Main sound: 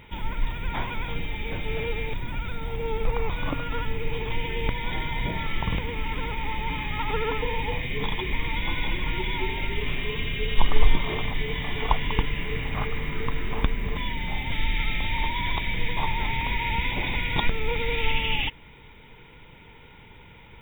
mosquito